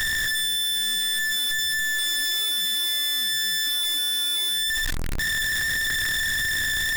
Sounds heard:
wind instrument and woodwind instrument, musical instrument, music